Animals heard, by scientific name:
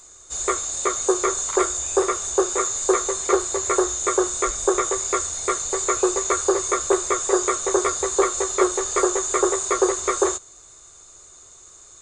Boana faber